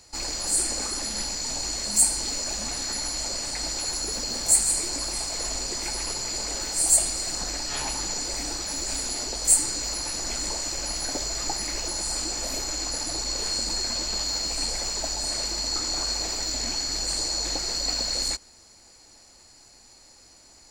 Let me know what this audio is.
Borneo Jungle - Night
Night-time field recording made in Tanjung Puting National Park, Kalimantan, Borneo, Indonesia. Insects, a small stream, and unseen/unknown creatures moving through the vegetation and calling out are heard.